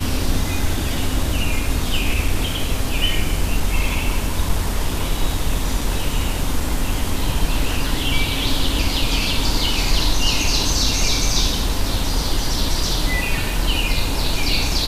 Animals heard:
American Robin, Black-throated Blue Warbler, Ovenbird, Red-eyed Vireo, Rose-breasted Grosbeak, Wood Thrush, Yellow-bellied Sapsucker